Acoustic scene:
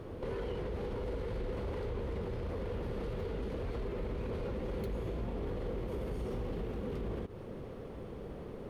subway